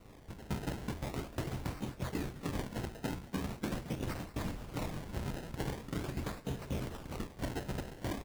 Someone thrashing in a bed.